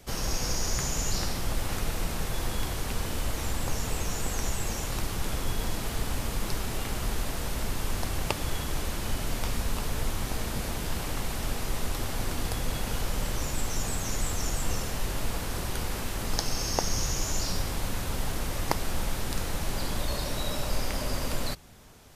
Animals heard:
Black-and-white Warbler, Black-capped Chickadee, Northern Parula, Winter Wren